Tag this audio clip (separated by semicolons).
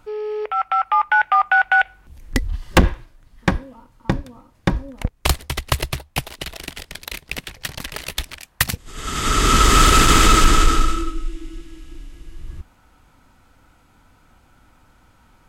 Essen; January2013; SonicPostcards